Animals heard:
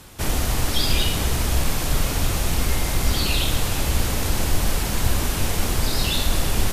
Red-eyed Vireo